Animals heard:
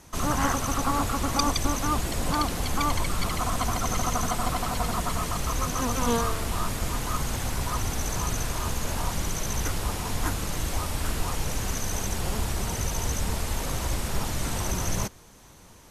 Egyptian Goose